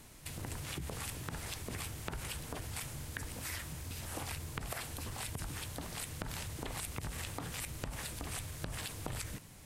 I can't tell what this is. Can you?
passos me
that me recording my step sound in a silent ambiance (inside my room).
i was not really walking, just making some static steps in front of the
microphone. (i needed those for a short film)